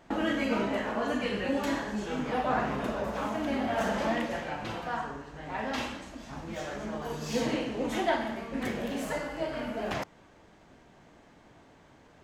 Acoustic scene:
crowded indoor